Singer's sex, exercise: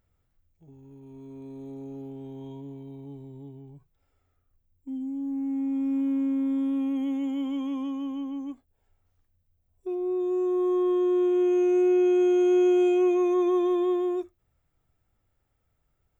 male, long tones